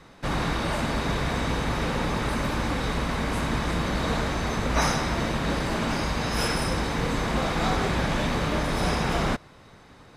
Sound from ferry
ferry, genua, tunis